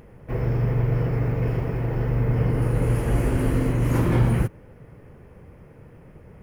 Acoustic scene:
elevator